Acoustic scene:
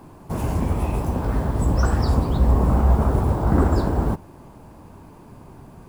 residential area